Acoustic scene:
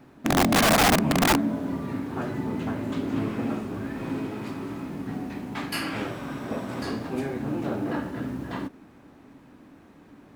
cafe